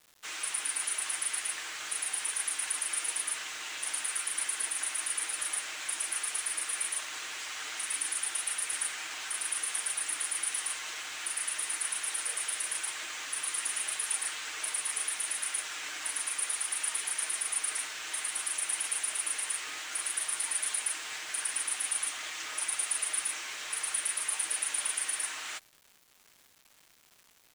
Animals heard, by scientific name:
Tettigonia viridissima